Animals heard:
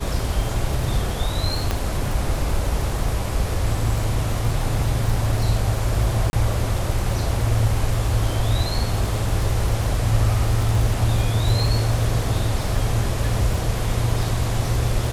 Eastern Wood-Pewee